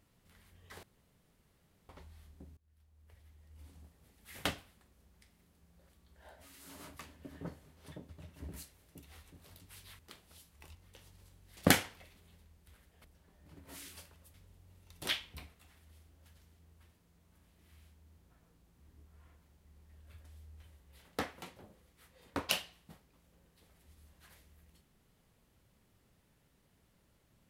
Hits on stuffed animals, recorded with a Zoom H2N